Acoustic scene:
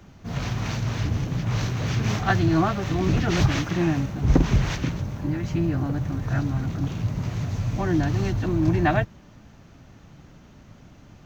car